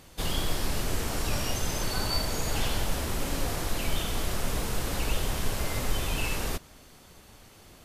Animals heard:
Black-throated Green Warbler, Hermit Thrush, Red-eyed Vireo